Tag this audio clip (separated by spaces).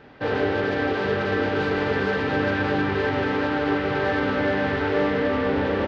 ambience dark pad drone atmosphere sfx epic fx space soundscape melancholic science-fiction ambient deep cosmos sci-fi